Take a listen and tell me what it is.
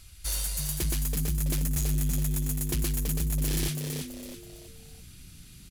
Loop created with 808 and 909 drum sounds in voyetra record producer. 125 beats per minute.